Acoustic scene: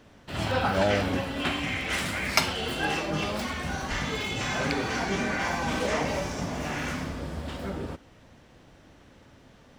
restaurant